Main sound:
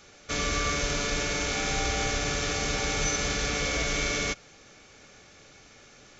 pump